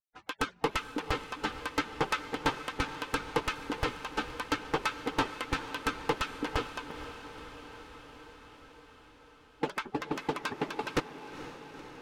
DHOL BEAT
Dhol Drum by Johnny Kalsi of The Dhol Foundation.
Enjoy!
Dhol, Drum